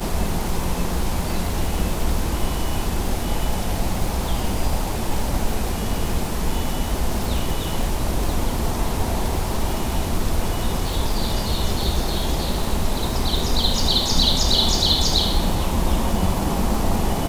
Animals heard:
Blue-headed Vireo, Ovenbird, Red-breasted Nuthatch